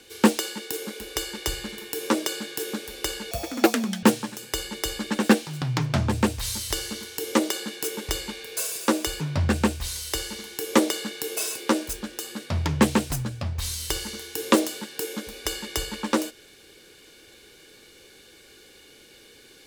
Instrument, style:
drum kit, afrocuban